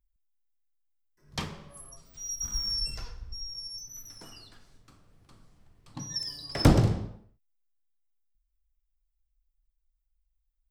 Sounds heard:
squeak, slam, wood, door, domestic sounds and home sounds